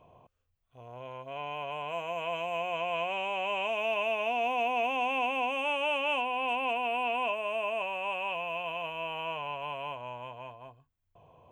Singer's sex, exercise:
male, scales